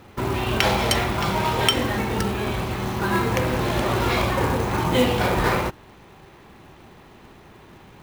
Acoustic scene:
restaurant